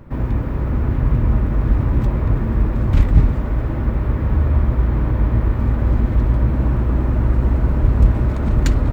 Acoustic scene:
car